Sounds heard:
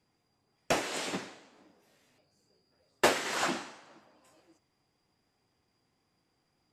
gunshot and gunfire, explosion